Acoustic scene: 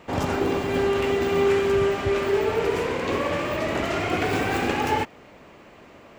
subway station